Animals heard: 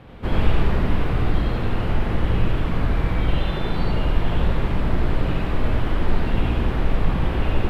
Hermit Thrush, Red-eyed Vireo